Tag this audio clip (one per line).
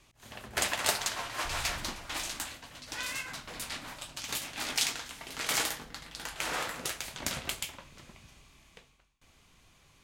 food
serving
cat